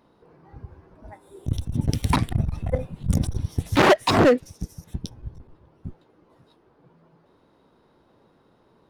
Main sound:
cough